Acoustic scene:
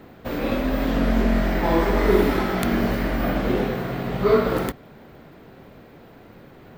elevator